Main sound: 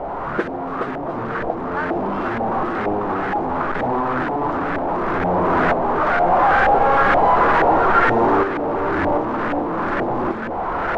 shout